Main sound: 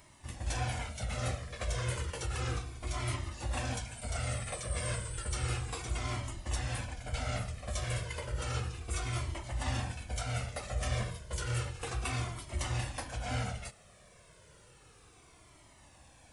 washing machine